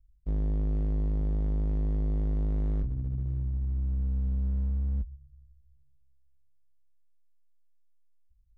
War of the worlds Tripod horn
Heya! This is my rendition of a War of the Worlds Tripod's horn heard close-up. It's loud, but it's the only way I could find to get the desired distortion effect. Enjoy!